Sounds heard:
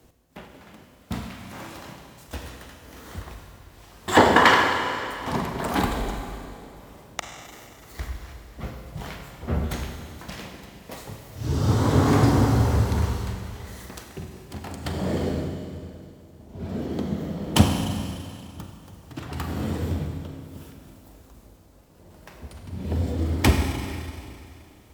footsteps, wardrobe drawer open close, window open close